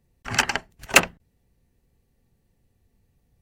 A door unlock sound from our shed. It was recorded on my Walkman Mp3 Player/Recorder and digitally enhanced.